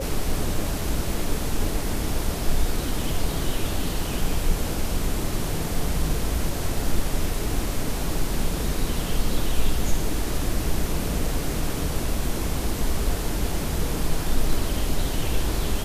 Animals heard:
Purple Finch